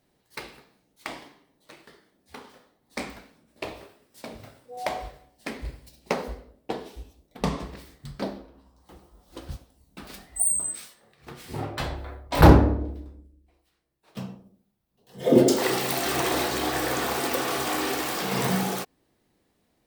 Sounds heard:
door open close, footsteps, toilet flushing